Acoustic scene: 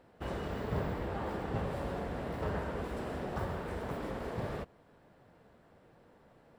subway station